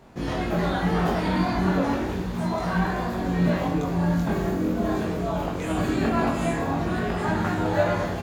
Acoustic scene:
restaurant